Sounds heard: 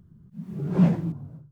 whoosh and swoosh and swish